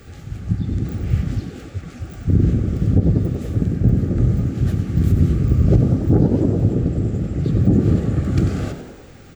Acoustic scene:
residential area